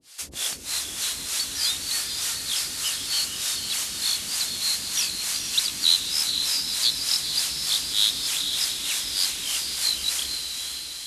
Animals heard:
Eurasian Skylark